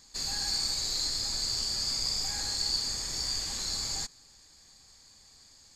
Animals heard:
unidentified bird